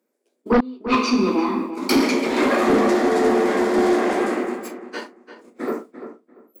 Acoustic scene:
elevator